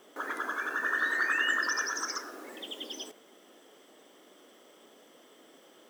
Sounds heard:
bird, wild animals, animal